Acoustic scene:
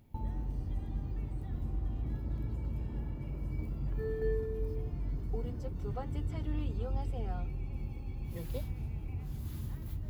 car